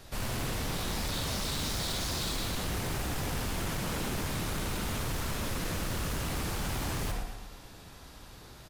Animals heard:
Ovenbird